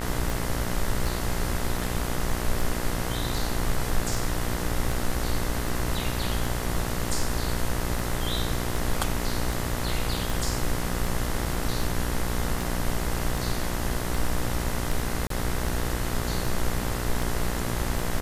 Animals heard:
Blue-headed Vireo, Eastern Chipmunk